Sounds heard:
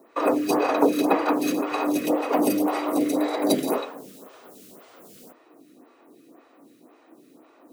engine